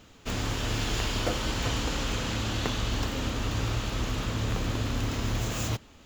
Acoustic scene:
street